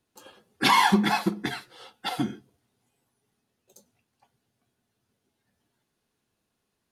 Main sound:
cough